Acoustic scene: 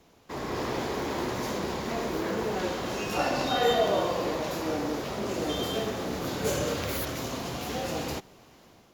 subway station